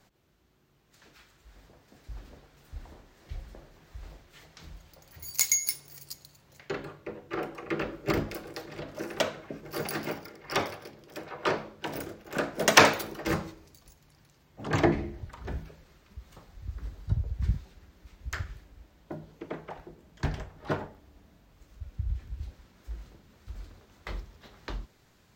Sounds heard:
door open close, footsteps, keychain